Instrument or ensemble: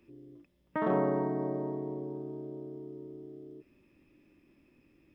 electric guitar